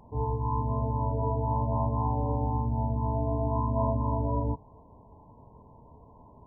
This sample is part of the "SineDrones" sample pack. 2 minutes of pure ambient sine wave. Weird melodies plus a low drone.